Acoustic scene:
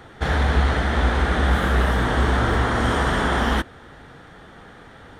street